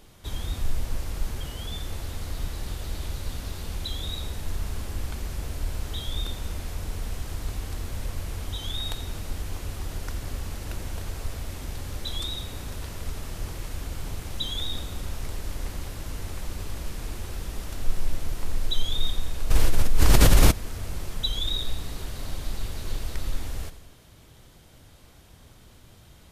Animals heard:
Ovenbird, Yellow-bellied Flycatcher